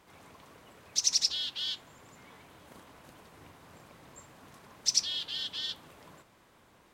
Black Capped Chickadee (Poecile atricapillus). You can also hear the intermittent 'chip' of the Song Sparrow in this recording.
black, capped